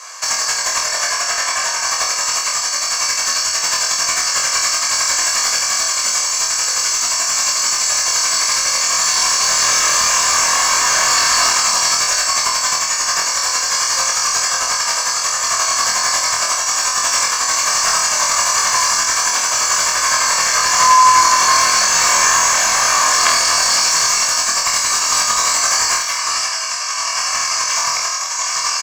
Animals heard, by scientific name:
Lyristes plebejus